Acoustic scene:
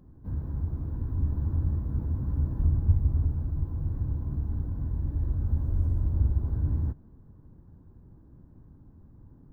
car